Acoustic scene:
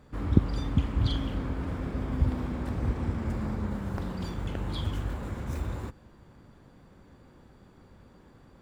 residential area